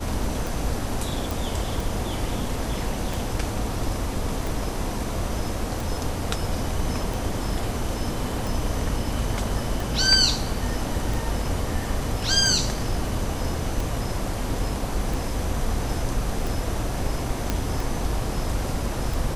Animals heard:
Boat-billed Flycatcher, Great Kiskadee